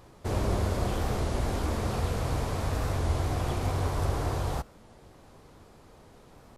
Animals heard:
Red-eyed Vireo